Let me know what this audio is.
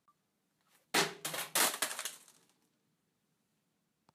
Laptop Drop 6
Laptop dropping on concrete.